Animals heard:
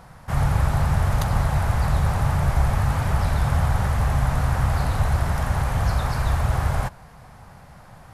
American Goldfinch